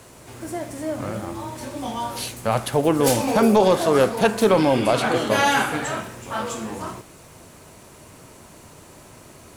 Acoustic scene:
crowded indoor